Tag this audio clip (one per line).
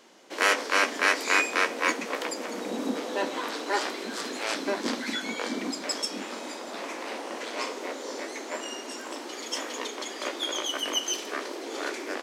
waterbirds
marsh
wetlands
zoo
flamingo
aviary
crane
duck